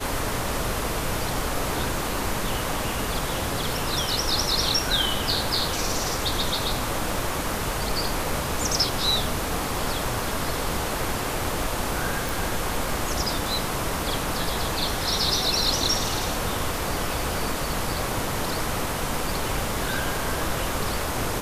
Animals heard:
Dusky Flycatcher, Fox Sparrow, MacGillivray's Warbler, Mountain Chickadee, Mountain Quail, Western Tanager